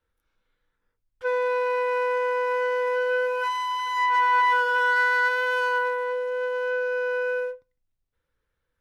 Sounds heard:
wind instrument and woodwind instrument, musical instrument, music